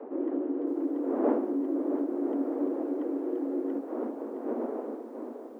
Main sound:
car